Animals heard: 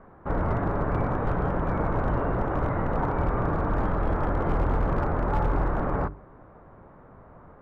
Steely-vented Hummingbird, Yellow-backed Oriole